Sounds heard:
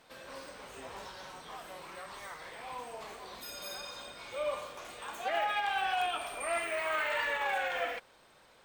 shout, livestock and farm animals and working animals, human voice, animal